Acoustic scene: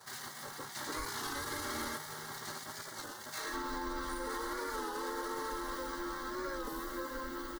car